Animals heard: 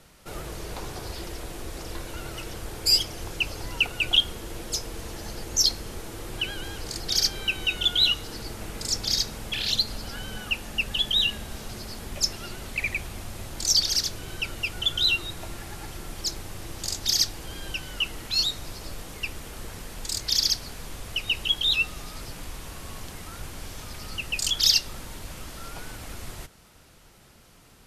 Red-backed Scrub-Robin